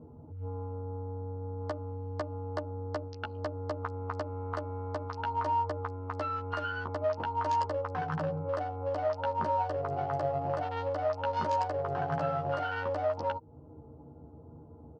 wayside school orchestra
Created to sound like a bizarre orchestra with Seuss-esque instruments. Most 2-second segments are loopable, enabling each section to be called on a cue for a production of Sideways Stories from Wayside School.
Sounds used: